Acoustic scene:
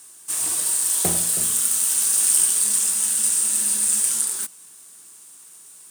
restroom